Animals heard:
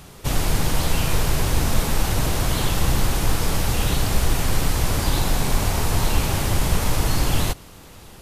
Red-eyed Vireo